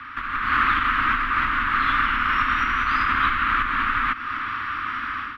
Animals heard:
Black-throated Green Warbler, Red-eyed Vireo